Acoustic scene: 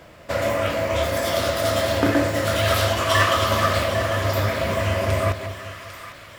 restroom